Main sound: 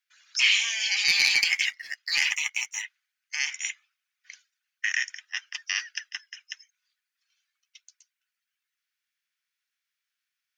laughter